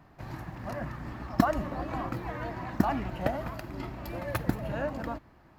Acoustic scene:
park